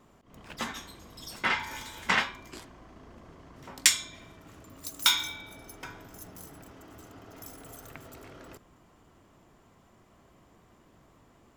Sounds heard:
bicycle, vehicle